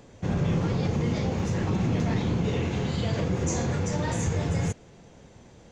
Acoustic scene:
subway